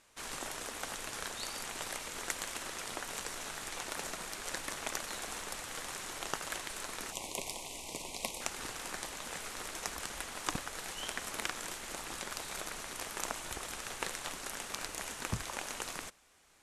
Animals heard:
Iiwi